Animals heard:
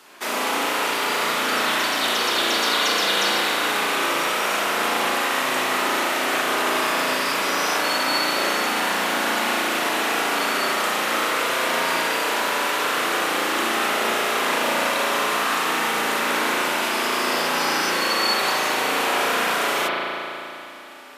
Black-throated Green Warbler, Ovenbird